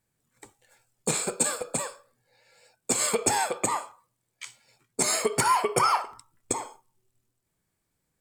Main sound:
cough